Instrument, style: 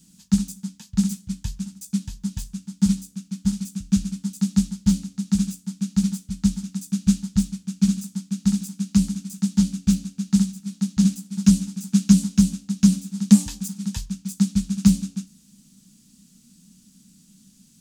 drum kit, latin